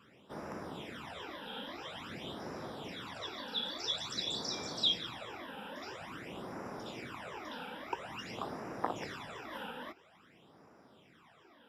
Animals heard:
Least Flycatcher, Ovenbird